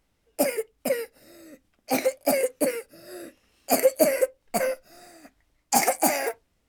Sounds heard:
cough, respiratory sounds